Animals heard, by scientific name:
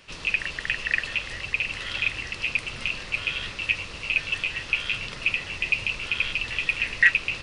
Boana bischoffi, Scinax perereca, Sphaenorhynchus surdus